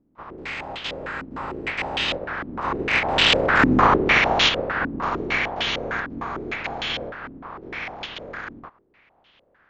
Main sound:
slide rail